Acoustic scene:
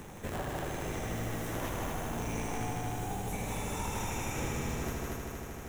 cafe